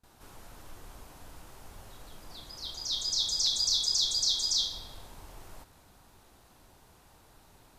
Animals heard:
Ovenbird